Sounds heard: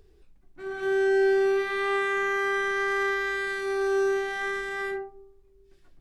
bowed string instrument, musical instrument, music